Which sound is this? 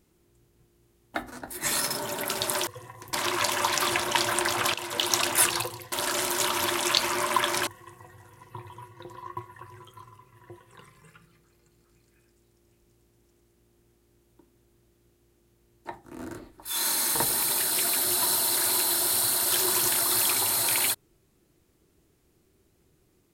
Porcelain bathroom sink running, washing hands, then draining 2x